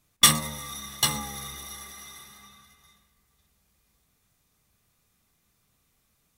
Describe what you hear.
hitting string metallic resonant